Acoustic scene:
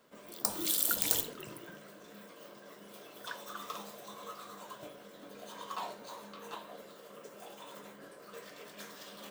restroom